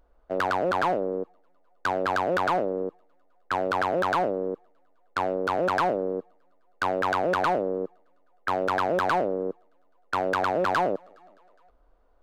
acid riff
abl3, acid, tb303